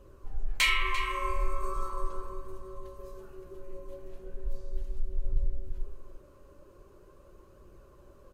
metal bell
the sound of two aluminum tubes hitting together. recorded by a SONY Linear PCM recorder in a metal-welding warehouse.
bell, metal, ai09